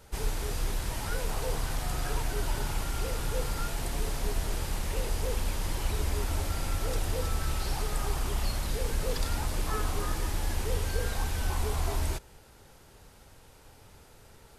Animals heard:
Red-eyed Dove